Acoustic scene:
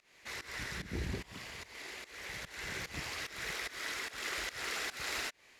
park